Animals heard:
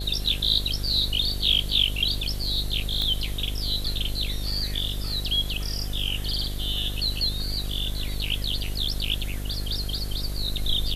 Eurasian Skylark, Hawaii Amakihi